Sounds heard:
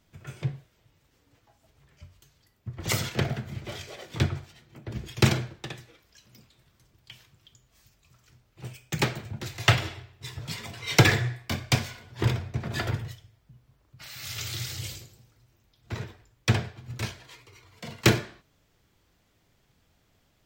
cutlery dishes, running water